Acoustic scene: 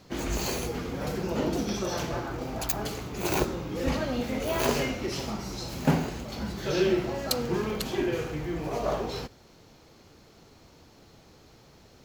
restaurant